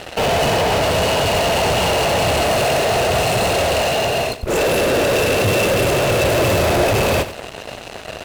Wind Arctic Storm Breeze-010
Winter is coming and so i created some cold winterbreeze sounds. It's getting cold in here!
Arctic, Windy, Storm, Breeze, Wind